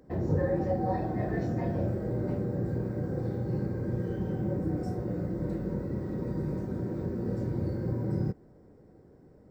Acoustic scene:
subway